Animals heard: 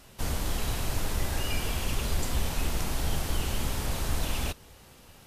Hermit Thrush, Red-eyed Vireo